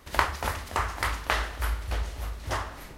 steps narrow street
Person running up or down stone steps of a narrow street
footsteps, foot, bare-foot, ground, slippers